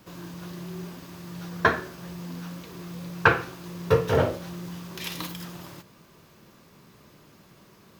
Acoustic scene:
kitchen